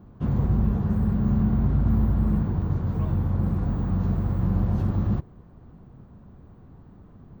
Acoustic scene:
bus